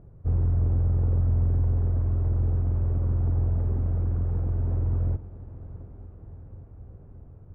Recording of Old Metal Table Fan. Mic: Rode NTG2 Recorder: Zoom H5
fan, idle, indoor, metal, table-fan